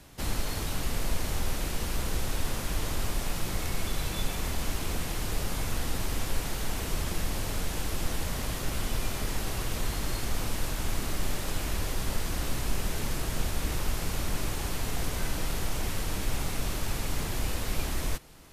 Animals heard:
Black-throated Green Warbler, Hermit Thrush